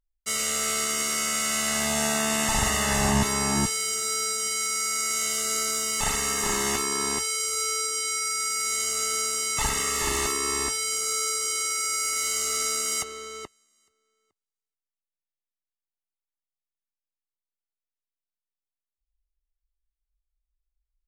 guitar screech
another feedback sound that i made on purpose
screech, palm, guitar, 80s, school, old, rhodes